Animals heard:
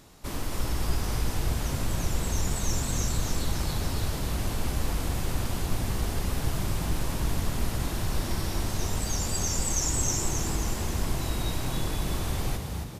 Black-and-white Warbler, Black-capped Chickadee, Black-throated Green Warbler, Ovenbird